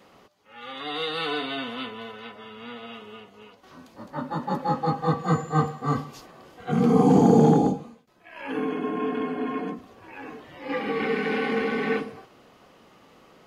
jelenie deer
deer sound contest in Poland
recorded by sony camera